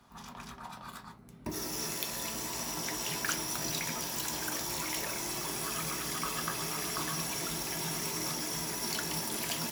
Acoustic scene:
restroom